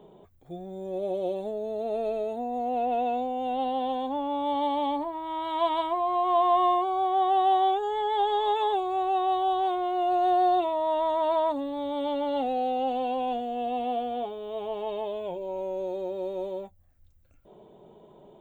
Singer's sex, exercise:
male, scales